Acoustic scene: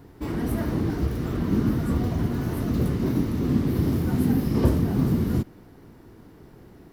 subway